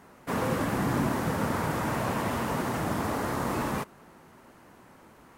Fireworks exploding in a suburb on Bonfire Night 2014 (5th November).